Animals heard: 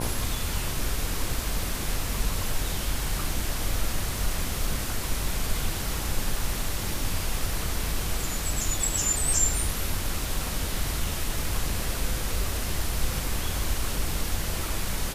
Black-throated Green Warbler, Blackburnian Warbler